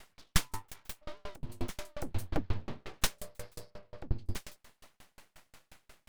A drum loop with a ambiet atmos layer good fo a chilled vibe